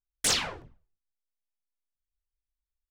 laserblast effect
Basic Sci Fi style plasma sound